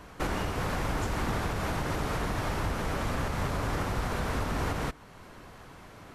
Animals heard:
Roadside Hawk